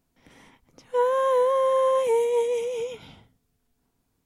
Female Voice Doodling (14)
vocal, female, improvisation, voice